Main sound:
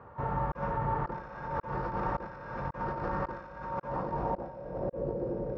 valve